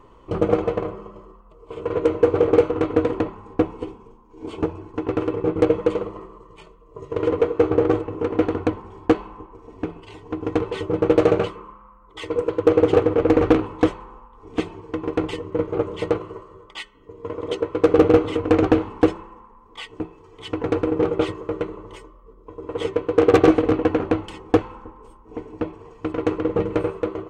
contact mic on satellite dish03
Contact mic on a satellite dish, rubbing a piece of scrap metal against it.
clack, clacking, contact-mic, metal, metallic, piezo, scrape, scraping